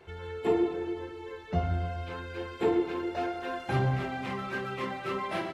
Happy Background Music Orchestra (Loop)
Genre: Happy, Orchestra
Just another orchestra experiment
background, happy, loop, music, orchestra, string, woodwinds